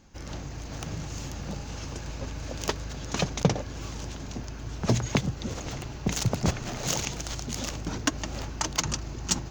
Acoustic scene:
car